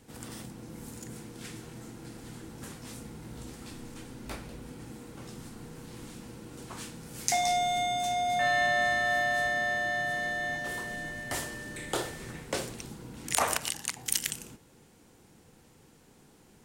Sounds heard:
bell ringing, footsteps, keychain